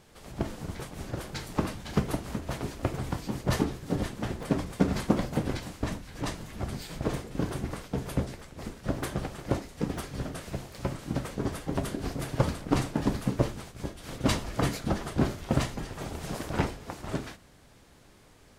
Someone thrashing in a bed.